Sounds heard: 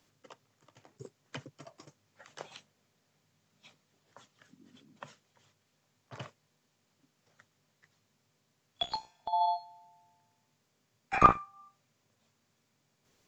keyboard typing, phone ringing